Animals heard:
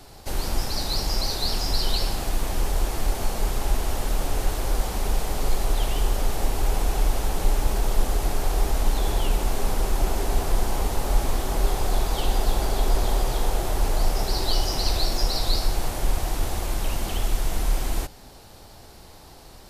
Blue-headed Vireo, Common Yellowthroat, Ovenbird